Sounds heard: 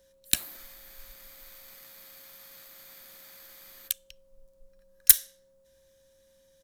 fire